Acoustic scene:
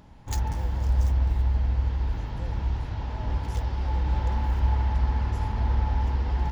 car